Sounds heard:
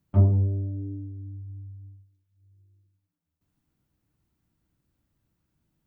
bowed string instrument, musical instrument, music